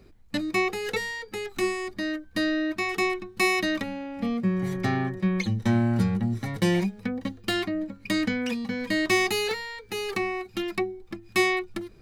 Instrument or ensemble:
acoustic guitar